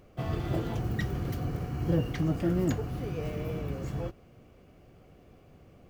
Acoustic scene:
subway